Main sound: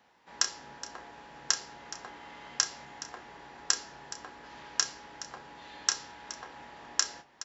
valve